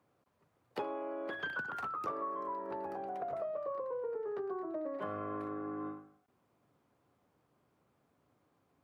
Chromatic Scale on Keyboard